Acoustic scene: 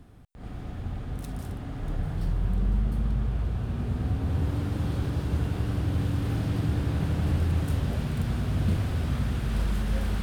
bus